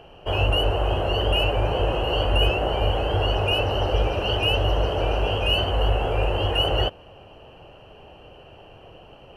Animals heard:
Swamp Sparrow